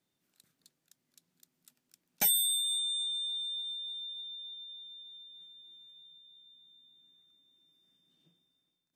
Kitchen Timer — Done!
Six or so ticks, then a single Ding! as the timer goes off. Timer removed from an Infra Chef halogen oven during repair.
Recorded with "Voice Notes" on an iPhone and edited with "Amadeus Pro" on a Mac, but don't hate it for that.
bell, ding, field-recording, kitchen, timer